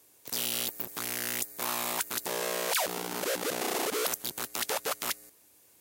A basic glitch rhythm/melody from a circuit bent tape recorder.
lofi, power, glitch, hum, electricity, noise, bent, electronic, circuitbending, melody